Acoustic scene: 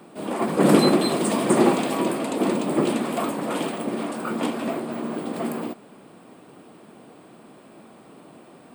bus